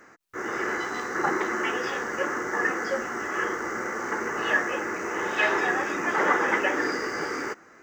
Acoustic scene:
subway